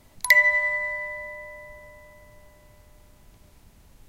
one-shot music box tone, recorded by ZOOM H2, separated and normalized
bell, box